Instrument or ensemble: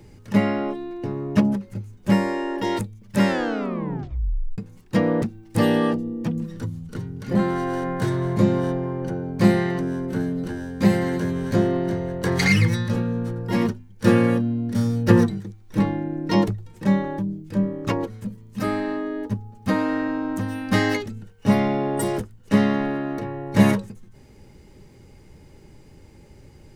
acoustic guitar